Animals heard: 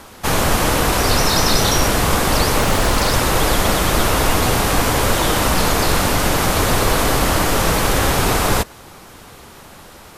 Dusky Flycatcher, Fox Sparrow, MacGillivray's Warbler